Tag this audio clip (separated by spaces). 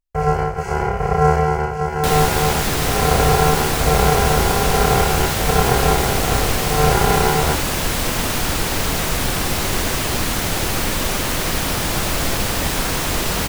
Interstellar Sound-Design Worlds